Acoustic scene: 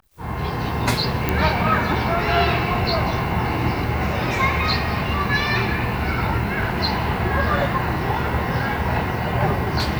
residential area